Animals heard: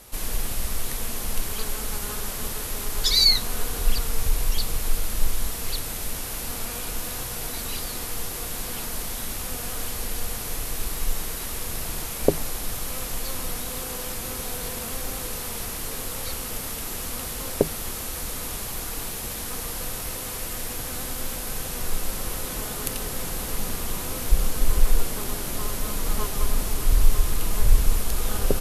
Hawaii Amakihi, House Finch